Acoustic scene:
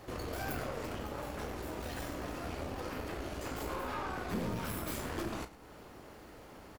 restaurant